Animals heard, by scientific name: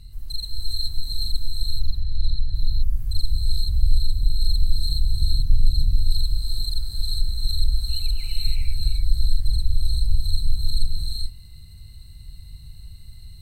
Gryllus campestris